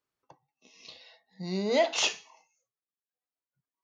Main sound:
sneeze